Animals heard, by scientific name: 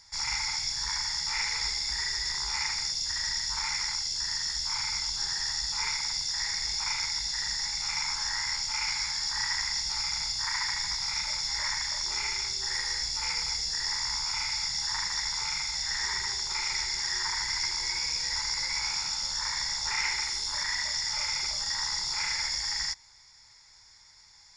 Boana albopunctata, Boana lundii